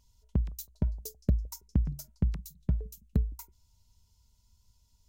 MIDI/OSC lines generated with Pure-Data and then rendered it in Muse-sequencer using Deicsonze and ZynAddSubFX synths.
loop, modern, ambient, elektro, electronika, electro, techno, electronic, synth, bpm-128, music, new, 4